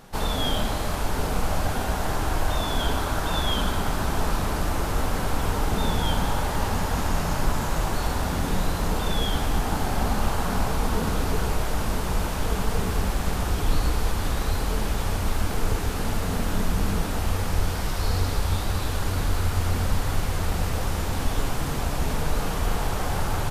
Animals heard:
Blue Jay, Eastern Wood pewee